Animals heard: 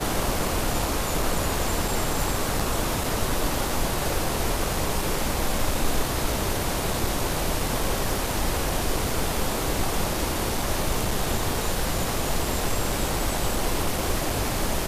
Golden-crowned Kinglet